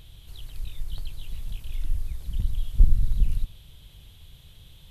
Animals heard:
Eurasian Skylark